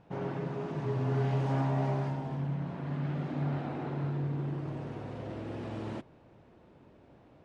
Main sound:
car